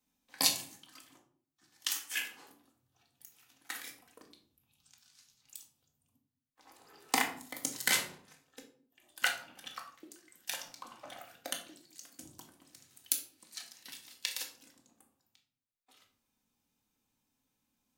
gore gory blood smash flesh murder bone break
Recording a bit gore sound
gore, blood, tear, squelch, flesh, gory